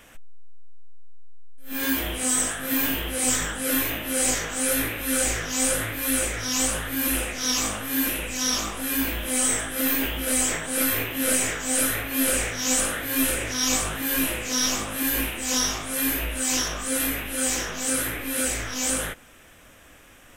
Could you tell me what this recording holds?
FactoryFusionator 4: Machinery used to mfg transportation pods for the SynGlybits.